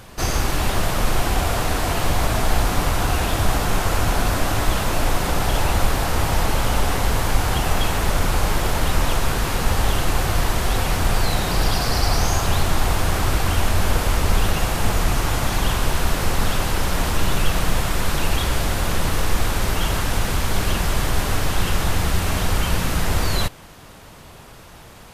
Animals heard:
Black-throated Blue Warbler, Red-eyed Vireo